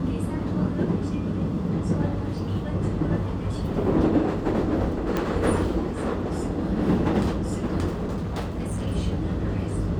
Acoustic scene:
subway